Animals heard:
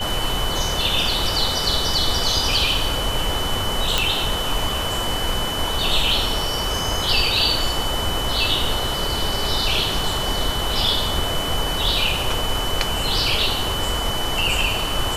Black-throated Blue Warbler, Black-throated Green Warbler, Ovenbird, Red-eyed Vireo